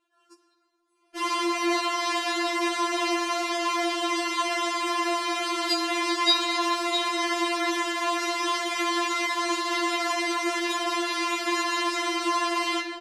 Kitchen - coffee or tea being poured into mug and stirred
A beverage such as coffee or tea being poured into a mug and stirred with a spoon.
cup, foley, pour, tea